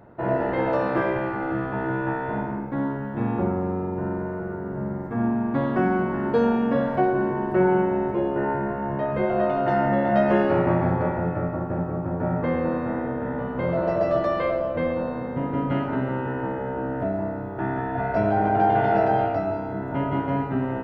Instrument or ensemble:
solo piano